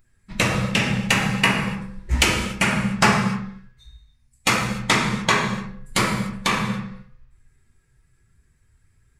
Sound from a blacksmith hitting metals with hammer.